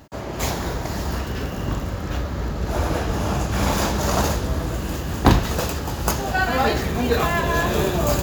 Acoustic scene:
residential area